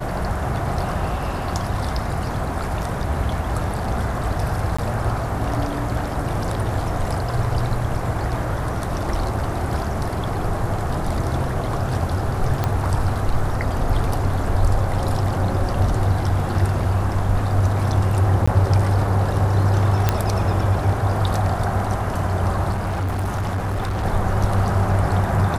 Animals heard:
American Robin